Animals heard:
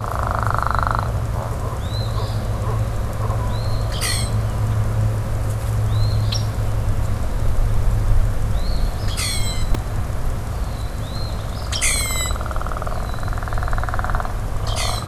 Common Grackle, Eastern Phoebe, Red-winged Blackbird